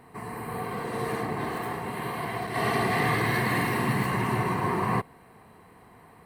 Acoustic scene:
street